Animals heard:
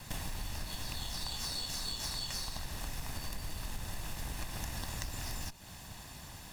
Black-throated Green Warbler, Blackburnian Warbler, Ovenbird